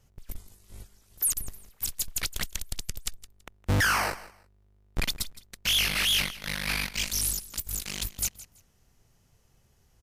circuit-bent-stylophone
dry samples of my circuit bent stylophone
noise, glitch, sweep, circuit-bent, electronic, stylophone